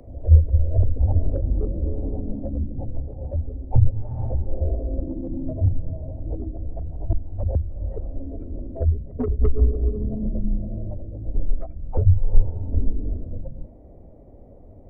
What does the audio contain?
Dark Dream Ambience
Short sine-wave plucks reversed, pitched, and processed to sound unnerving.
Thank you!
reverse, sine, cave, granulator, synthetic, granular